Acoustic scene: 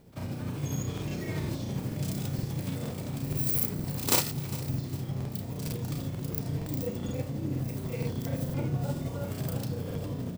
crowded indoor